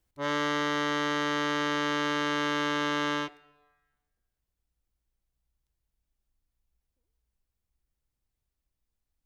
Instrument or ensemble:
accordion